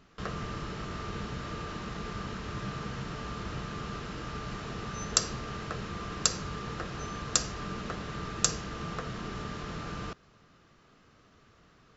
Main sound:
valve